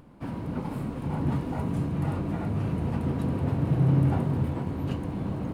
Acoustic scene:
bus